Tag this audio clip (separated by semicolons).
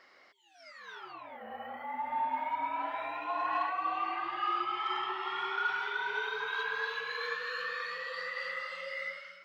electronic; processed; synthesized; ableton; elevating; sweep-by; riser